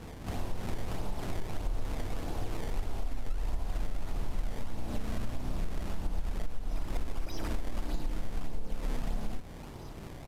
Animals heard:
Yellow-rumped Warbler